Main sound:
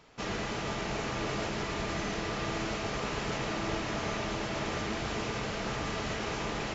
fan